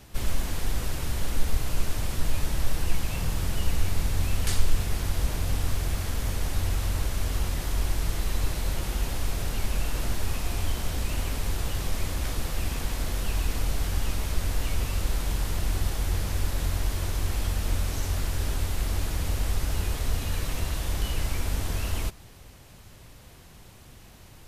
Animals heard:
American Robin